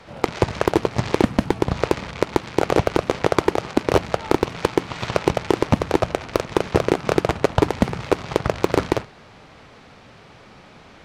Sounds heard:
fireworks, explosion